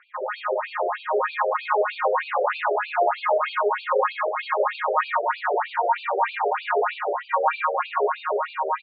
Old Fasioned Auto Piano
An old automatic piano like those found in saloons or entertainment facilities circa 1940s. Part of a collection at Musee Mechanique in San Francisco, operates on quarters and plays sounds through old paper reels with cutouts.